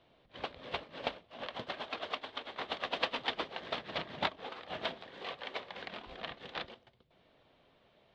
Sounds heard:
rattle